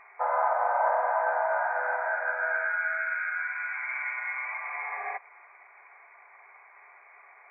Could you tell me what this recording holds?
Deep Space
Long, anguishing, hypnotic sound from very deep outer space. Sample generated via computer synthesis.
Alien, Effect, FX, Game-Creation, Outer, Outer-Space, Scary, Space, Stars, Starship, Warp